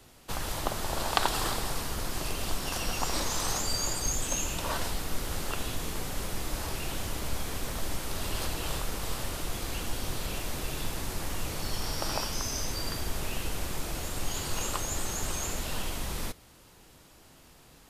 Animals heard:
Black-and-white Warbler, Black-throated Green Warbler, Red-eyed Vireo